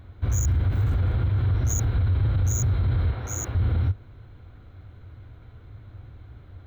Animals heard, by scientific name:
Miogryllus verticalis